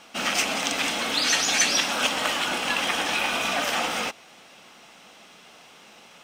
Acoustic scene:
park